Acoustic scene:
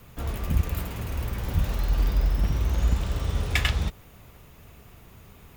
residential area